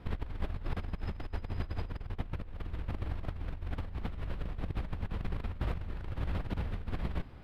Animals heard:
Dark-eyed Junco